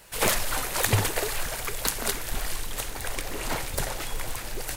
POOL SWIMMING R-L
-Swimming and paddling in pool, right-to-left
paddle, paddling, pool, splash, splashing, swim, swimming, water, waves